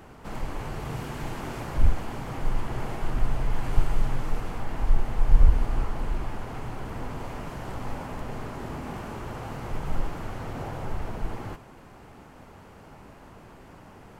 I stayed home from work to record a hurricane and all I got was this.... recorded with B1 in my living room with the mic sticking out of the door... i will post a link to the pictures when I post them....
wind, storm, hurricane